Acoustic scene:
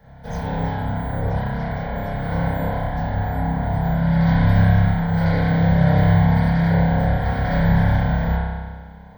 bus